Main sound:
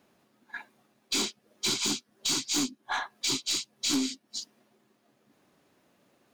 sniff